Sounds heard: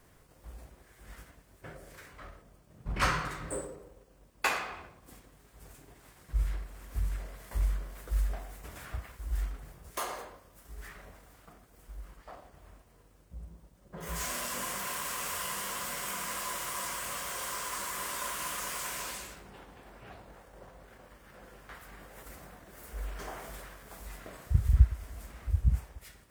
door open close, footsteps, light switch, running water